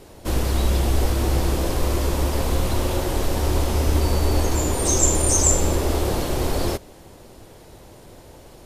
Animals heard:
Black-throated Green Warbler, Blackburnian Warbler, Ovenbird, Red-eyed Vireo